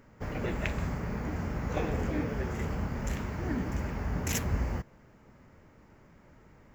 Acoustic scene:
street